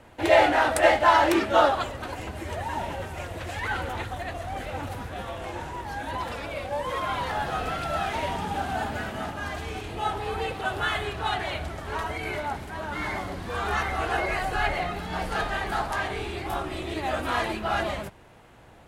marcha de las putas y maracas 05 - gritos orgasmicos
Lucha por un orgasmo libre, colectivo y popular. A ver quien lleva la batuta, si el papa fuera mujer.
Trutruca presenta no, no. No, no, no, no. Nosotras decidimos como nos vestimos. Arriba las manos, abajo los calzones.
protest, santiago, silvestri, calle, gritos, leonor, putas, marcha, maracas, crowd, street, chile, protesta